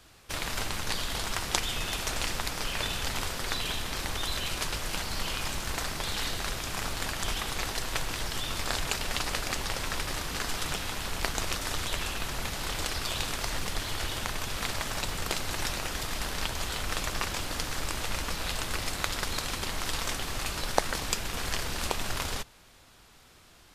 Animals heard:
Red-eyed Vireo